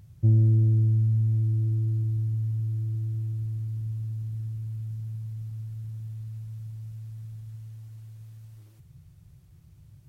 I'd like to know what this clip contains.
Tape Bass 11
Lo-fi tape samples at your disposal.
bass, collab-2, Jordan-Mills, lo-fi, lofi, mojomills, tape, vintage